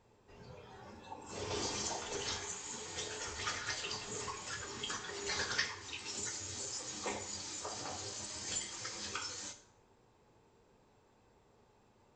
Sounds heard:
footsteps, running water